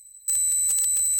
Experiments with noises Mandelbrot set generating function (z[n + 1] = z[n]^2 + c) modified to always converge by making absolute value stay below one by taking 1/z of the result if it's over 1.